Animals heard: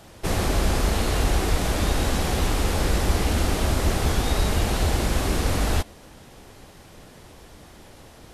Eastern Wood-Pewee